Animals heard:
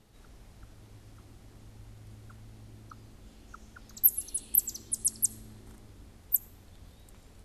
Eastern Wood-Pewee